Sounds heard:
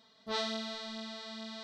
accordion, musical instrument, music